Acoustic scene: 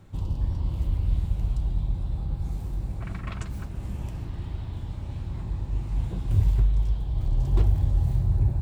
car